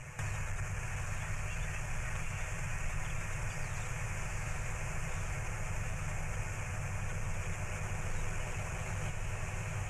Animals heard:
Erckel's Francolin, Hawaii Amakihi, Warbling White-eye